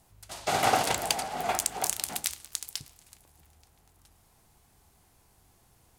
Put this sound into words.
water - ice - throwing a handful of ice cubes onto an aluminum roof 03
Throwing a handful of ice cubes onto an aluminum roof so that they slide down and fall onto concrete.